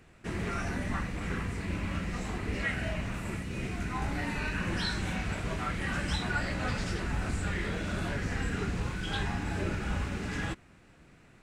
College Ambiance
Lunch break ambiance at a college campus: Various muffled conversations, movement. Heavy crowd noise. Recorded with Zoom H4n recorder on an afternoon in Centurion South Africa, and was recorded as part of a Sound Design project for College. Was recorded on college campus during a lunch break.
ambiance, ambience, ambient, atmo, atmos, atmosphere, background, background-sound, campus, college, Lunch, owi